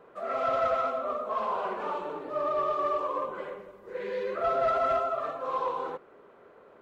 National anthem of my country, Romania. Sung by mixed choir, I guess.
for more info.